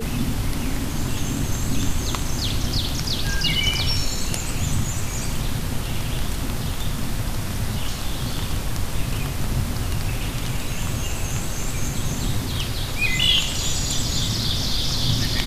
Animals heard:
Black-and-white Warbler, Ovenbird, Wood Thrush